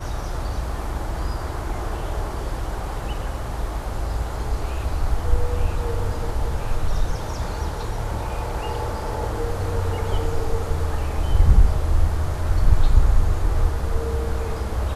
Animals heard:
Gray Catbird, Yellow Warbler